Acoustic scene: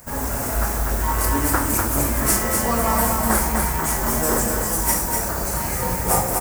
cafe